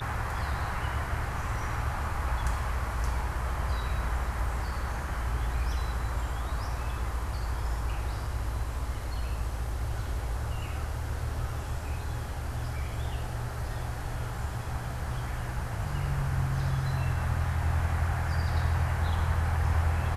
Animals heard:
Gray Catbird